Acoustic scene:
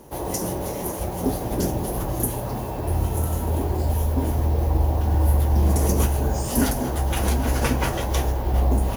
kitchen